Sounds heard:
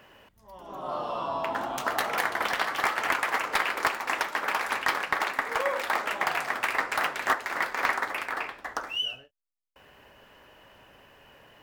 applause, human group actions